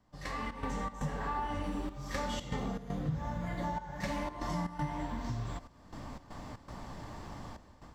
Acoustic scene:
cafe